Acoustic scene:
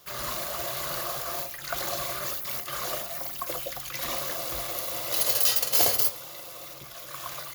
kitchen